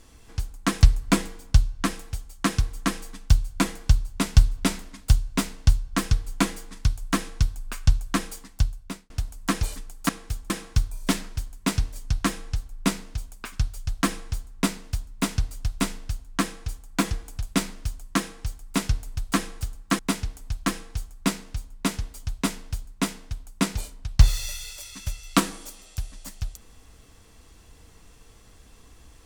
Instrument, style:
drum kit, rock